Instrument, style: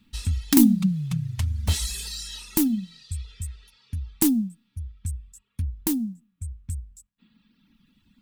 drum kit, blues